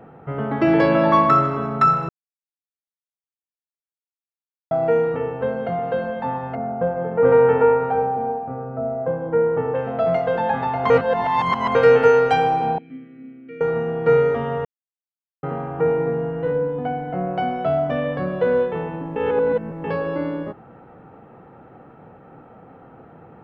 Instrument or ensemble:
solo piano